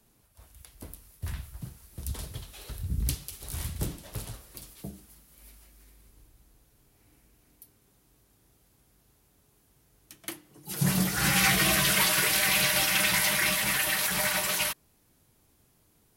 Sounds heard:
footsteps, toilet flushing